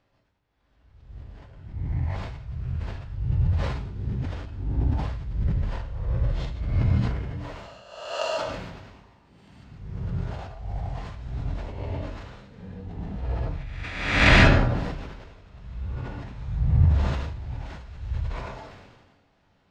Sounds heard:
door open close, footsteps, light switch